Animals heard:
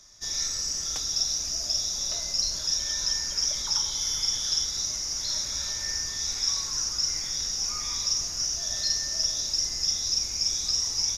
Collared Trogon, Gray Antbird, Hauxwell's Thrush, Plumbeous Pigeon, Purple-throated Fruitcrow, Russet-backed Oropendola, Screaming Piha, Thrush-like Wren